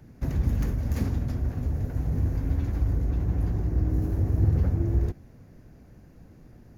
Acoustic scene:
bus